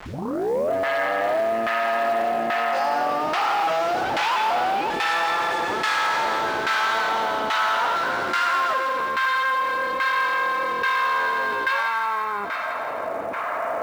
screaming voices weirdII
Three voices (2 males and 1 female) screaming weird.